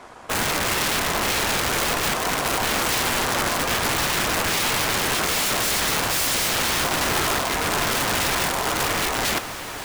zoo waitinginline
Walking through the Miami Metro Zoo with Olympus DS-40 and Sony ECMDS70P. Waiting in line outside the zoo.
animals, field-recording, zoo